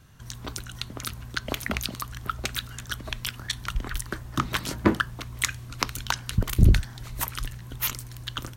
licking a lollipop